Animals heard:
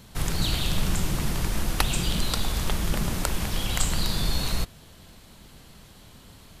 Black-capped Chickadee, Eastern Wood pewee, Red-eyed Vireo